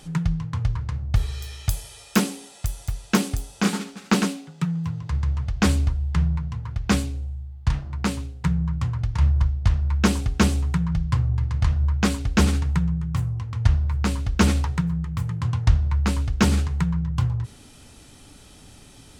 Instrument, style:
drum kit, rock